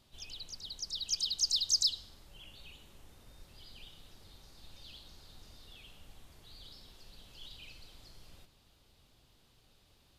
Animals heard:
Black-capped Chickadee, Ovenbird, Red-eyed Vireo